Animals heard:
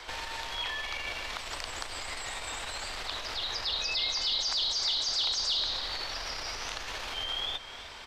Black-and-white Warbler, Black-throated Blue Warbler, Eastern Wood pewee, Ovenbird, Wood Thrush